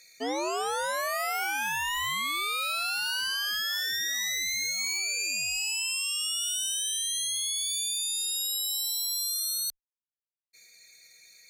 Uplifter Sweep 10s Three-Tones
Three generated tones with varying degrees of modulation sweeping up from 0.1--13k hz. Panned left, right, center.
119, build, build-up, effect, FX, noise, sidechain, sine, sweep, sweep-up, tone, uplifter, up-sweep, upsweep